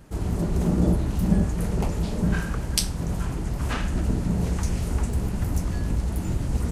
A storm approaches.
storm, field-recording, thunder